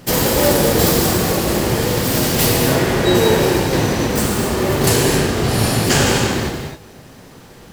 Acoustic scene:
crowded indoor